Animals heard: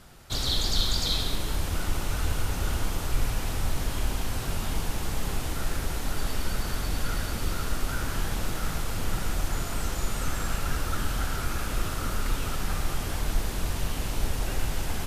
American Crow, Blackburnian Warbler, Dark-eyed Junco, Ovenbird